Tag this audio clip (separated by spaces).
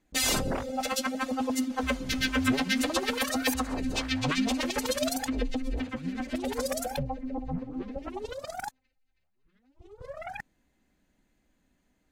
Beam Dance Distorted FX Game Laser Processed Psytrance Sample Trance